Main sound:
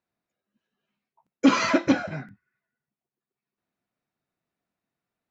cough